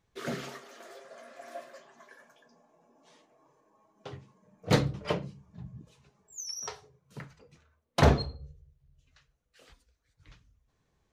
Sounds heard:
door open close, footsteps, toilet flushing